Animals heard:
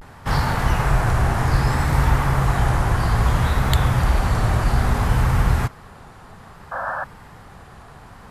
Gray Catbird